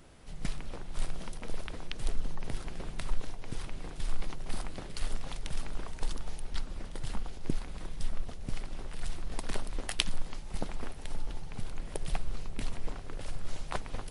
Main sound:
footsteps